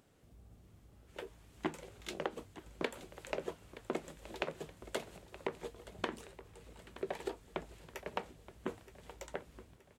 Footsteps on Wood Floor